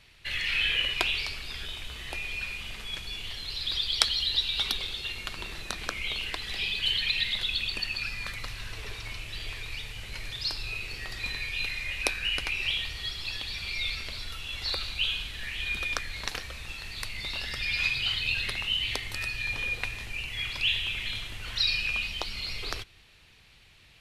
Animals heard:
Hawaii Amakihi, Hawaii Creeper, Iiwi, Red-billed Leiothrix